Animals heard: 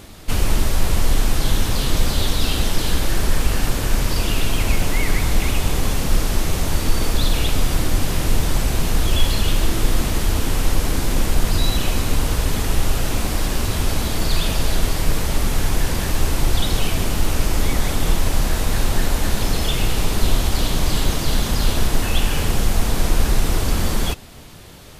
American Robin, Ovenbird, Red-eyed Vireo